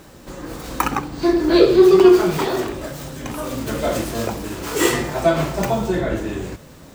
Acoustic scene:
cafe